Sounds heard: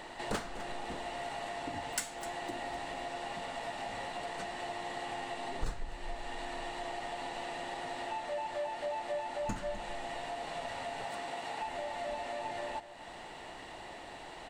bell ringing, door open close, vacuum cleaner